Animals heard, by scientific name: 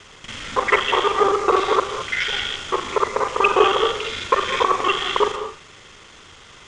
Boana bischoffi, Boana faber, Leptodactylus latrans, Scinax perereca